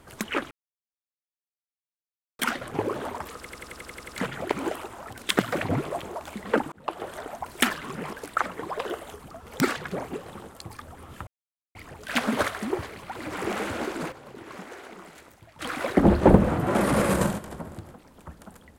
Kajakki, melonta, kanootti / Canoeing, a plastic canoe, kayak, paddling on a calm lake, going ashore at the end
Muovinen kajakki. Melomista tyynessä vedessä järvellä. Lopussa jarrutus ja kajakki lipuu rantaan.
Paikka/Place: Suomi / Finland / Vihti, Hiidenvesi
Aika/Date: 02.08.2001
Finland, Kanootit, Field-Recording, Yleisradio, Suomi, Yle, Soundfx, Veneily, Tehosteet, Vesiliikenne, Finnish-Broadcasting-Company, Boating